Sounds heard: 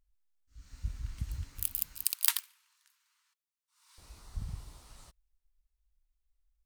crack, wood